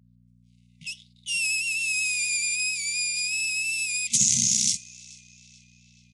A combination of sounds from this site. Ballon squeak then the air escaping in a hurry. Used for an animation of a balloon flying around the screen then exiting in a hurry.
deflating, balloon, escaping